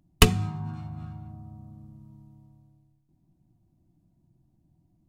My first experimental attempt at creating impulse responses using a balloon and impact noises to create the initial impulse. Some are lofi and some are edited. I normalized them at less than 0db because I cringe when I see red on a digital meter... after reviewing the free impulse responses on the web I notice they all clip at 0db so you may want to normalize them. They were tested in SIR1 VST with various results. Recorded inside a Yamaha acoustic guitar with some nice string resonance.
acoustic, convolution, free, guitar, impulse, ir, response, reverb, vintage